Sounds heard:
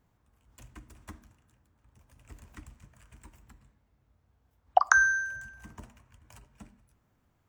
keyboard typing, phone ringing